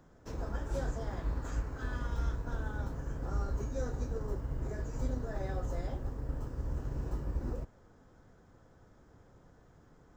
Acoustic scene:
bus